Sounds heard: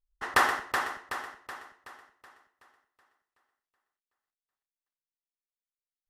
clapping, hands